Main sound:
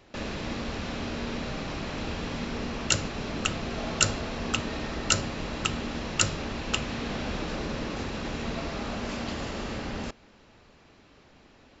valve